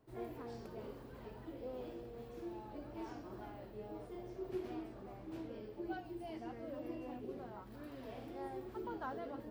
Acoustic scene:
crowded indoor